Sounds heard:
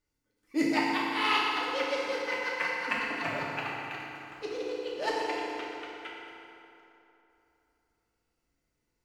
laughter, human voice